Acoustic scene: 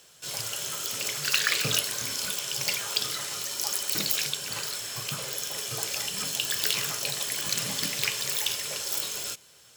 restroom